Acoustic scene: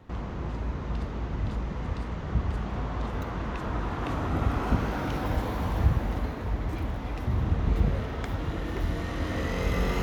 residential area